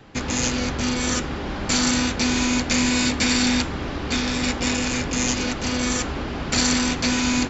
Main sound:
slide rail